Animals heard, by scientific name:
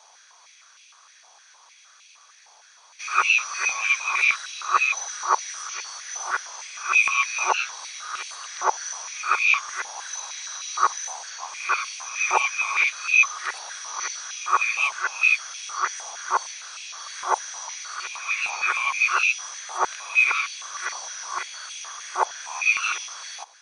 Boana albomarginata, Boana faber